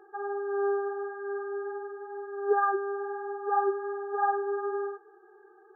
This is an (electronic) atmosphere processed in SuperCollider